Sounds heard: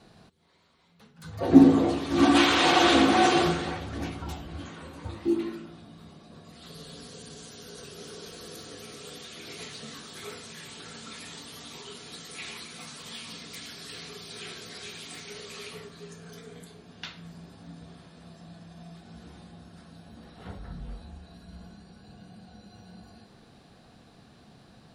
door open close, running water, toilet flushing